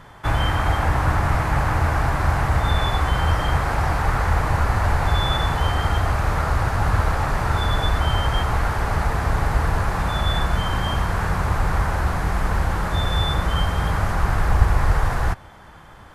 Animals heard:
Black-capped Chickadee